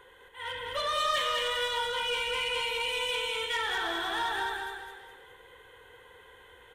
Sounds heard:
human voice